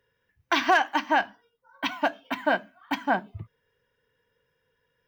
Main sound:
cough